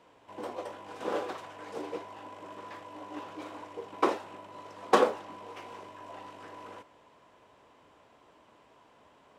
the sound of a fairly quiet kitchen with one person in it where the recorder was placed near a fishes water tank